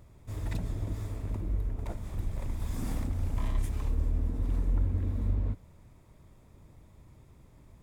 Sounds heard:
engine starting, motor vehicle (road), vehicle, engine